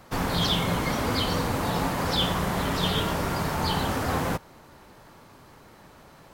Sunny day outside Dia soleado exterior
Sunny day outdoor in spring in a city